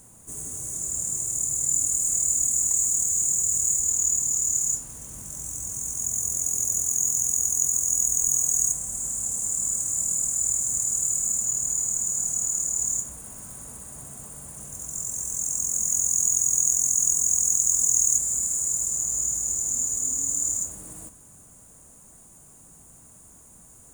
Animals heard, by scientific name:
Tettigonia cantans